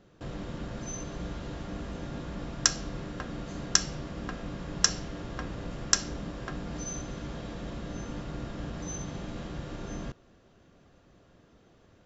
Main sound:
valve